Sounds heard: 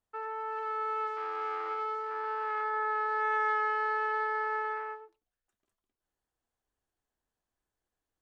trumpet, brass instrument, musical instrument, music